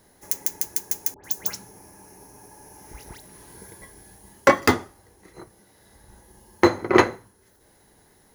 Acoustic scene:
kitchen